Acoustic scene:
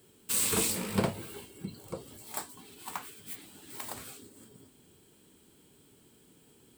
kitchen